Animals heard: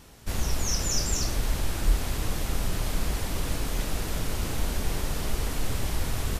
American Redstart